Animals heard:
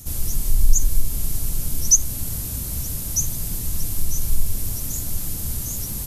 White-crowned Sparrow